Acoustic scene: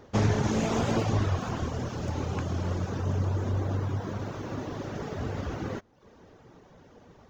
street